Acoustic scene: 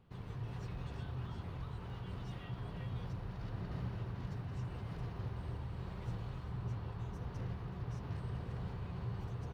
car